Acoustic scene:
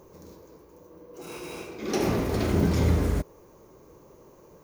elevator